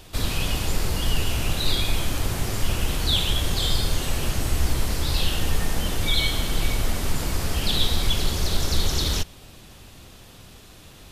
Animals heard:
American Robin, Blackburnian Warbler, Blue-headed Vireo, Hermit Thrush, Ovenbird, Red-eyed Vireo